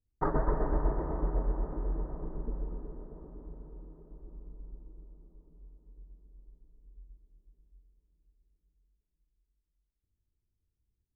ogun-widewhizz
sound percussion made with virtual synthesiser